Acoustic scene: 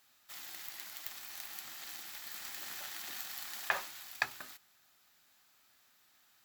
kitchen